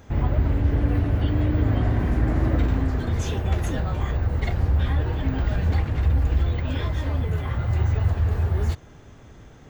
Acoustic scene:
bus